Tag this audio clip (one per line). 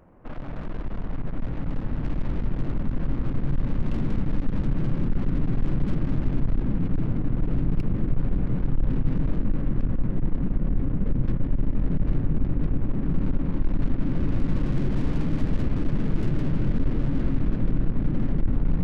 bridge
contact-mic
cars
engines
underwater
clacking